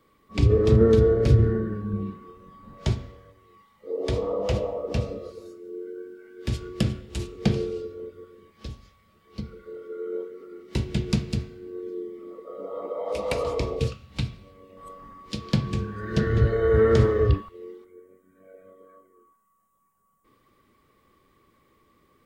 Recorded a bunch of my voice samples and banging on a wall using Audio Technia ATR2100
added reverb echo compression and reverse effects on FL Studio
Enjoy!